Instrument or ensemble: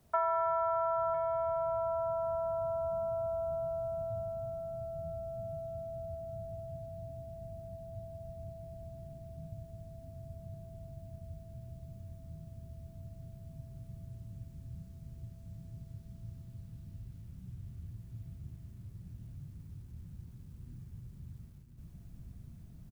tubular bells